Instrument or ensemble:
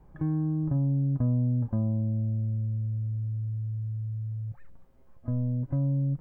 electric guitar